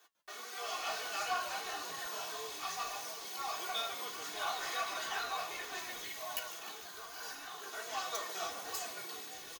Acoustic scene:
crowded indoor